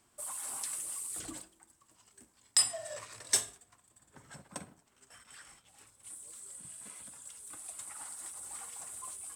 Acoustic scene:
kitchen